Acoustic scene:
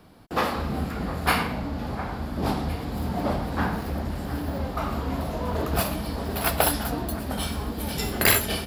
restaurant